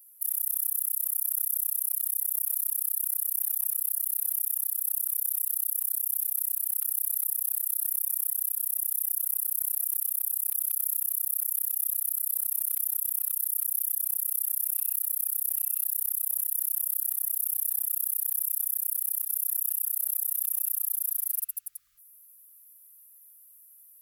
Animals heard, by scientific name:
Bradyporus dasypus